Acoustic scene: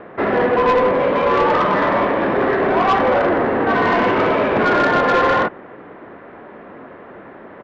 subway station